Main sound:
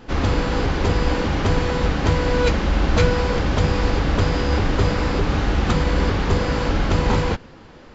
slide rail